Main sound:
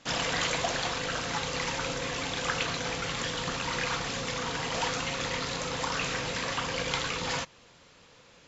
pump